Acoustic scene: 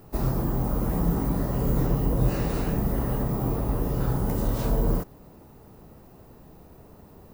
elevator